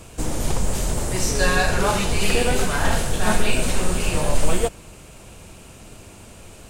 Recording of a short walk through the Schiphol airport travellators. You can also hear rolling suitcases and a particular "end of the belt" warning, I guess it says "watch your step", but I wouldn't swear it. M-Audio Microtrack with it's own mic.
airport, ambience, automatic-walkways, field-recording, loudspeakers, waring, wheel-suitcase